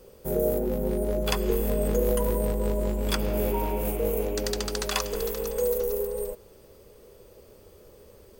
Skyrunner-The Timelab
This is a seamlessly looping soundscape I made for a competition.
Making it I had a mysterious place in mind where time itself is forged, developed or altered.
By delphidebrain:
By 3bagbrew:
By Martineerok:
Clock bell
By timgormly:
Thank you guys.
I hope someone finds it useful someday.^^
cheers
Skyrunner